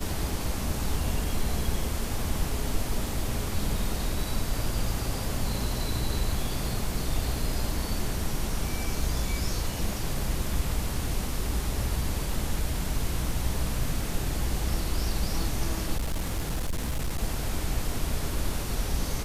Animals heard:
Hermit Thrush, Northern Parula, Winter Wren